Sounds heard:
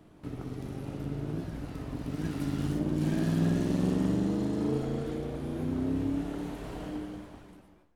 car passing by, traffic noise and roadway noise, motor vehicle (road), vehicle, engine, car